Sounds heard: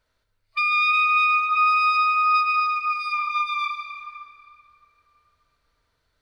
wind instrument and woodwind instrument, musical instrument, music